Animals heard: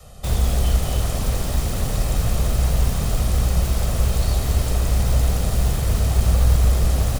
Black-capped Chickadee